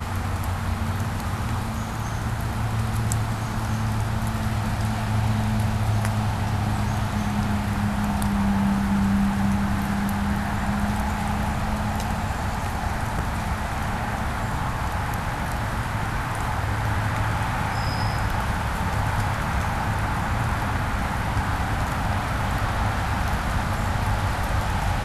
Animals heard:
unidentified bird